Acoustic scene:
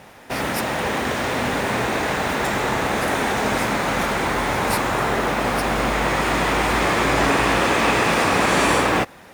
subway station